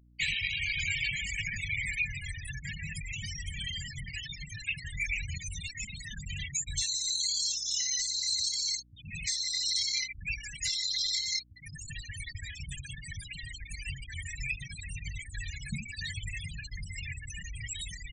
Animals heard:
Ring-necked Dove